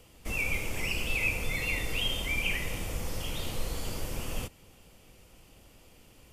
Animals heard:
Black-throated Blue Warbler, Hermit Thrush, Red-eyed Vireo, Rose-breasted Grosbeak